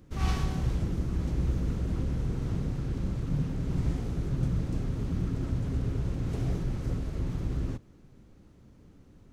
Morocco-train
The warning device is very useful when driving a train.
Zoom H2
16 bit / 44.100 kHz (stereo)
Morocco - february 2010